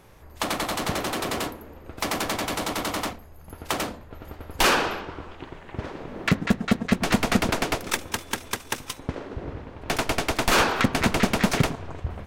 This is a file that uses multiple files from this website put into one. I wanted to make a semi realistic gunfight and found a few clips to use.
There is a lot of gunfire in the beginning. A quarter or halfway through the audio, the gunfire peters out to a few weapons and background noise firing with the occasional sniper fire.
explosion, mix, battle, war, gunfire, audacity